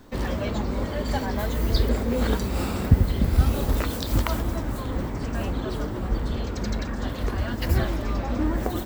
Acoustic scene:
park